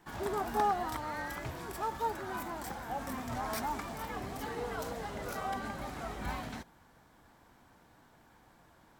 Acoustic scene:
park